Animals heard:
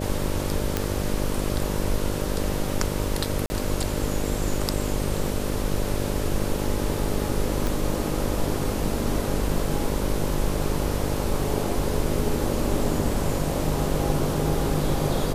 Bay-breasted Warbler, Ovenbird